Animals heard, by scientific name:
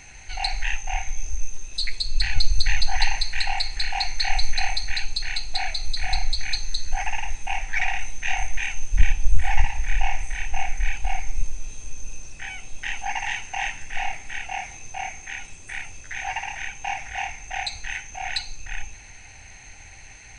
Boana raniceps, Dendropsophus nanus